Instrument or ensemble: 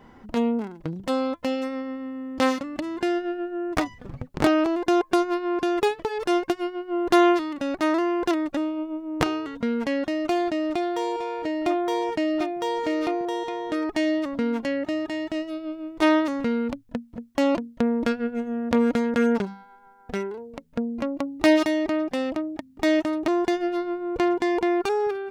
acoustic guitar